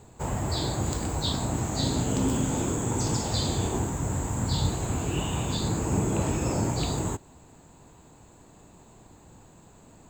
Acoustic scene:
park